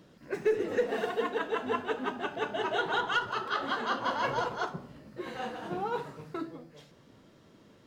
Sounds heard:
laughter, human voice